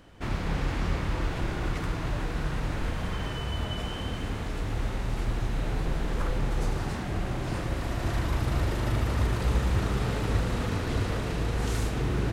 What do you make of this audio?
Ambience Urban PgMaritim Sant Carles de la Rapita
Urban Ambience Recording at Passeig Martitim, Sant Carles Rapita, August 2019. Using a Zoom H-1 Recorder.
SantCarlesRapita, Urban